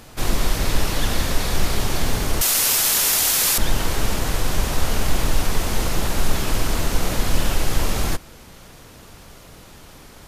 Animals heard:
Ovenbird, Red-eyed Vireo